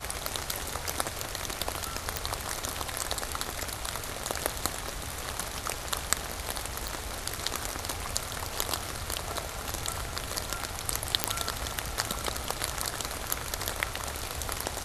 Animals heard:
Canada Goose